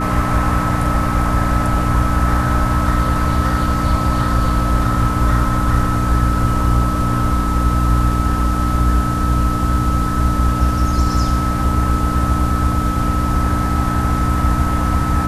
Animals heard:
American Crow, Chestnut-sided Warbler